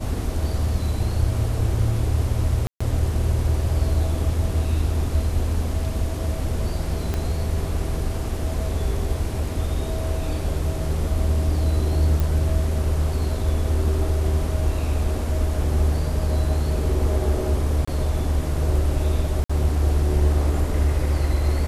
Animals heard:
Eastern Wood-Pewee, Red-bellied Woodpecker